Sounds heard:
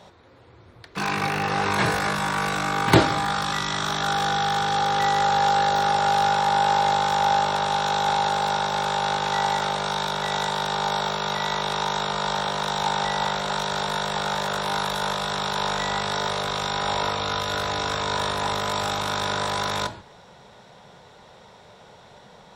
coffee machine, microwave